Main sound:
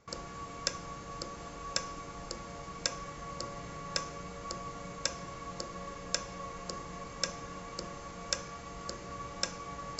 valve